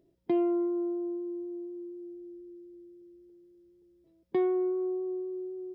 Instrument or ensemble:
electric guitar